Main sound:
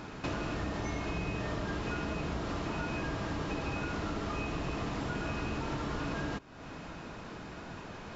fan